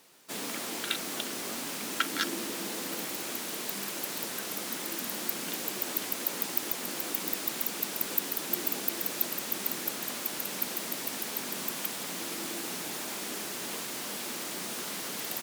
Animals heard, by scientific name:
Barbitistes fischeri